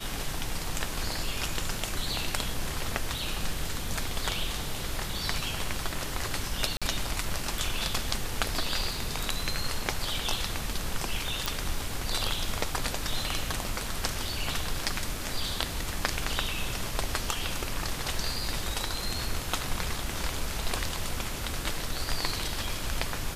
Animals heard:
Eastern Wood pewee, Red-eyed Vireo